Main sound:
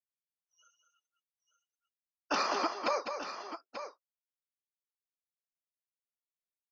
cough